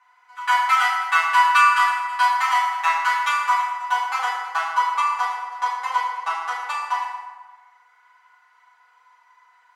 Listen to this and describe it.
TR LOOP 0408
loop psy psy-trance psytrance trance goatrance goa-trance goa